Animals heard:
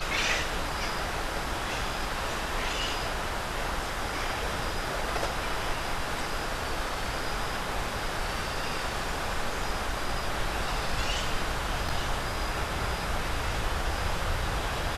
Crimson-fronted Parakeet, Rufous-capped Warbler